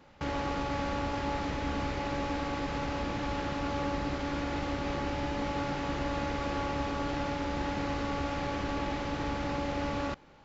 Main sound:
fan